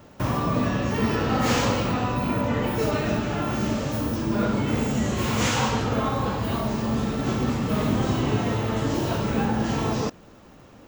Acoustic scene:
crowded indoor